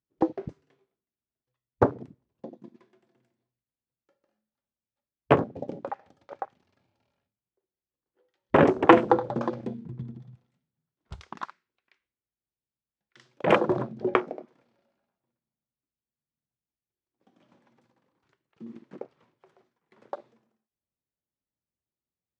Empty Plastic Bottle Falling
Dropping some empty water bottles on the floor.
Result of this recording session:
Recorded with Zoom H2. Edited with Audacity.
bottle, container, drop, dropping, junk, PET-bottle, plastic, recycling, trash